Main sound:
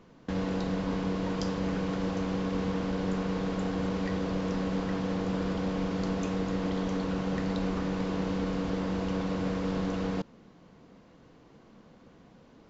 pump